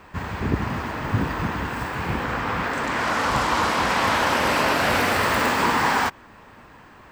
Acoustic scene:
street